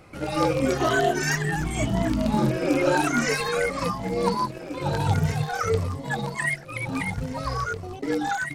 This is a mangled manipulation of one of my weird vocal noises on here called retarda something.